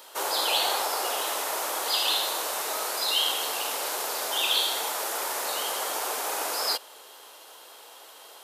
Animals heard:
Eastern Wood pewee, Red-eyed Vireo